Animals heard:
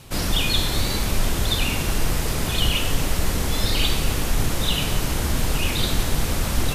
Hermit Thrush, Red-eyed Vireo